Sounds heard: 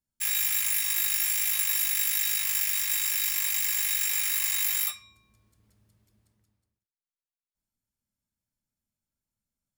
alarm